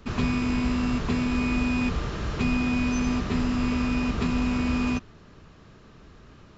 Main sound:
slide rail